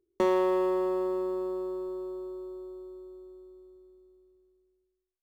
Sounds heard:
acoustic guitar, guitar, plucked string instrument, musical instrument, music